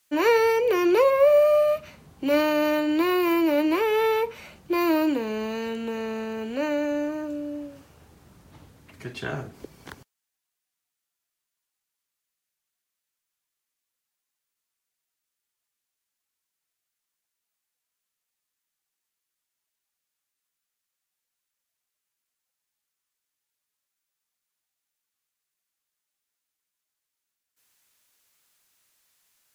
Electronic Engine Idle 1
A second collection of various pitches of electronic engines, created using envelopes in an Ableton Wavetable instrument.
car, motorcycle, electronic, truck, engine, motor, idle